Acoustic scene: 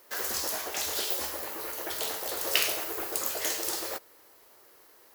restroom